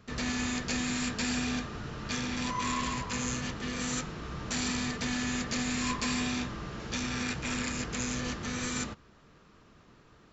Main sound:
slide rail